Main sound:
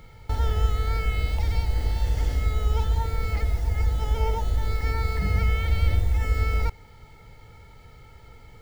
mosquito